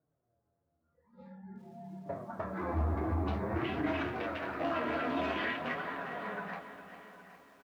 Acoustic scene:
restroom